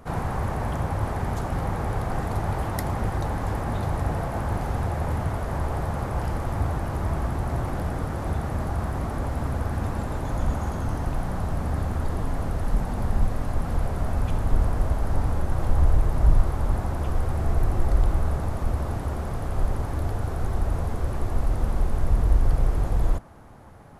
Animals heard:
Common Grackle, Downy Woodpecker